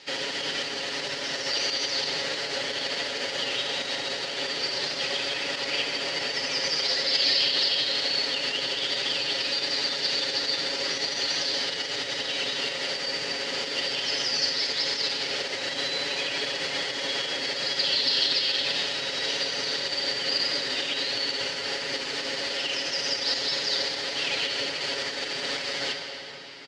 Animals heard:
Chestnut-sided Warbler, Eastern Wood pewee, Mourning Warbler, Ovenbird, Red-eyed Vireo, Scarlet Tanager, White-throated Sparrow